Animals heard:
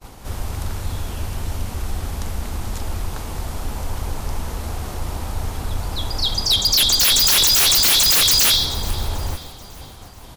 Blue-headed Vireo, Ovenbird